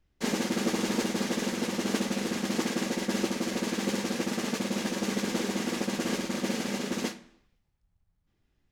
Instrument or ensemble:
snare drum